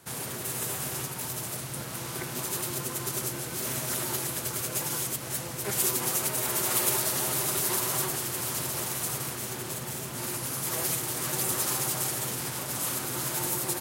Large Swarm of Buzzing Flies
recorded on a Sony PCM D50
Buzzing, Flies, Large, Swarm